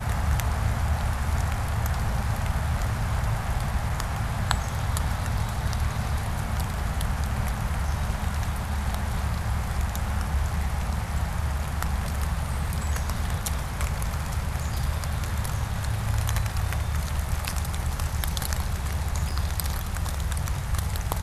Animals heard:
Black-capped Chickadee